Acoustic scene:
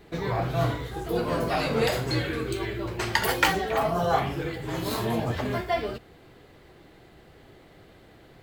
crowded indoor